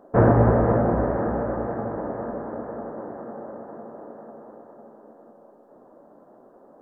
A strange fx 02
A strange fx, almost like a robot or a machine.
Echo, Robot, Strange, Fx, Machine, Effect